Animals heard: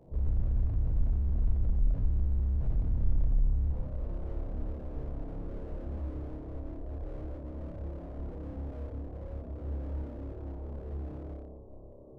Canada Goose